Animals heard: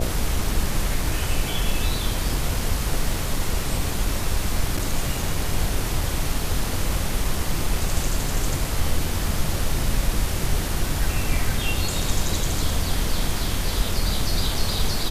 Ovenbird, Swainson's Thrush, Unknown